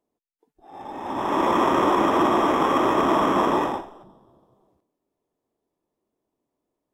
Steam escaping from a pressure cooker by opening the security valve. The recording was pitched down to less than 10 percent of the original speed, thus changing to a echoing sound which reminds of a spitfire dragon. Sony ECM-MS907, Marantz PMD671. Slight noise reduction.
blowing, dragon, fantasy, fire, magic, pressure, spitfire, steam